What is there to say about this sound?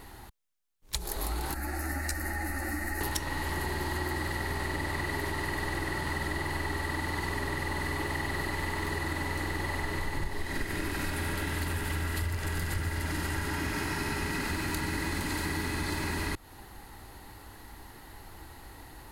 Super 8 mm projector
Sound recording of a real super8 mm projector starting, without the reel running through it. Recording has different stereo scapes
8mm, cinema, clean, film, movie, project, projector, reel, rhythm, s8, silent-film, super8